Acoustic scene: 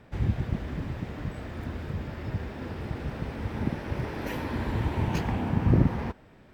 street